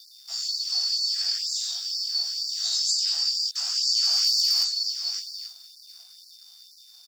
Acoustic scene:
street